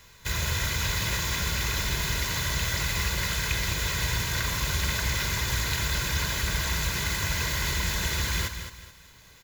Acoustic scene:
park